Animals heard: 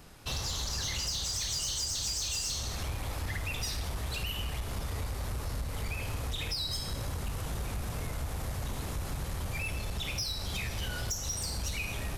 Gray Catbird, Ovenbird